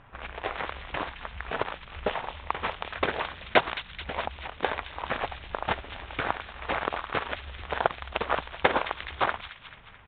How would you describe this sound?
Footsteps in the desert
Walking in the desert or on dirt 4 versions: normal, slow and insecure, slow, normal insecure to quick stepping.
Recorded on a MixPre6 with LOM Uši microphones.